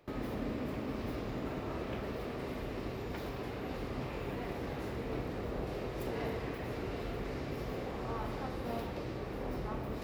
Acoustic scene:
subway station